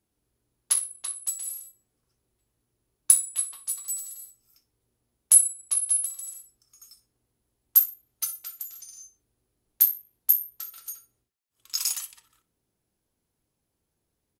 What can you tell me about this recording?
munition shells
Dropping shotgun shell casings onto cement.